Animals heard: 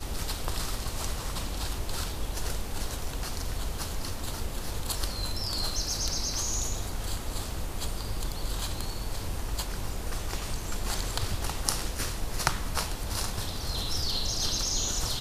Black-throated Blue Warbler, Blackburnian Warbler, Eastern Wood pewee, Ovenbird